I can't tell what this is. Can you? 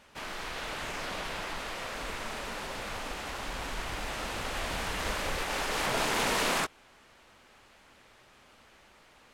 Waves at the beach
Recorded at the beach with some wind. Used a deadcat + H1